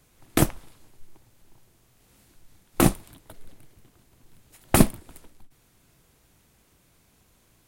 This Foley sample was recorded with a Zoom H4n, edited in Ableton Live 9 and Mastered in Studio One.
cloth, clothes, clothing, cotton, fabric, field-recording, foley, material, mic, microphone, motion, movement, moving, pants, rustle, rustling, shirt, sound-design, textile